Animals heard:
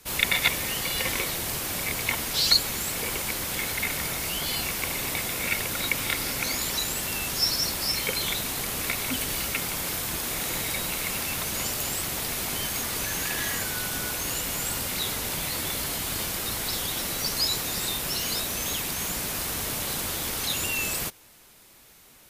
Blue-naped Mousebird, Meyer's Parrot, Red-cheeked Cordonbleu, Red-rumped Swallow, Superb Starling